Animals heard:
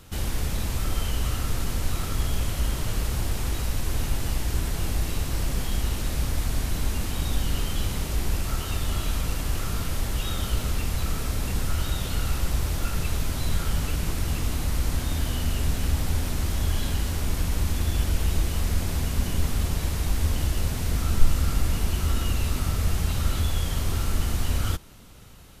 American Crow, Blue Jay